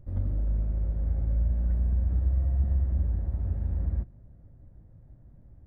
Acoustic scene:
car